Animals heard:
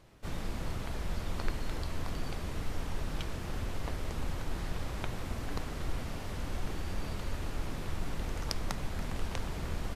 Winter Wren